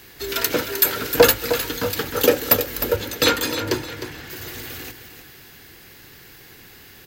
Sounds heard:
cutlery dishes, phone ringing, running water